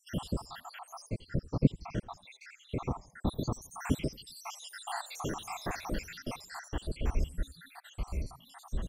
Rocky Surf 3 161205 mono
Waves, close, crashing into rocks. Some handling noise. - recorded on 5 Dec 2016 at 1000 Steps Beach, CA, USA. - Recorded using this microphone & recorder: Sennheiser MKH 416 mic, Zoom H4 recorder; Light editing done in ProTools.
beach, waves, field-recording, ocean, water